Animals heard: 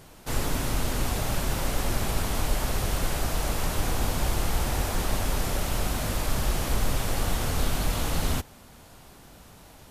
Ovenbird